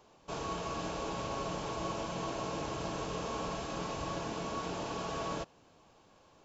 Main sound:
fan